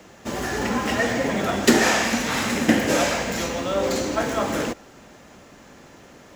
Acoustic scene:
restaurant